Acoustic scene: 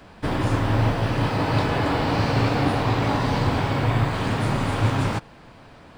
residential area